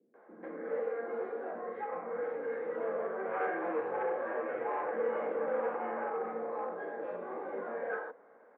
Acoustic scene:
crowded indoor